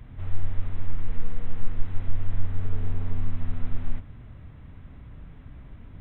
reverse bowl 09 remix
It sounds a little spooky, like something is going to happen. Edited in 1.3.5-beta. I added a little equalization, a little flanger and reversed it.